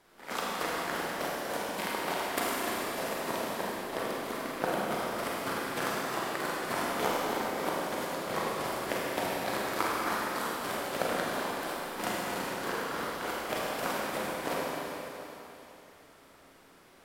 A stereo file of running on gravel.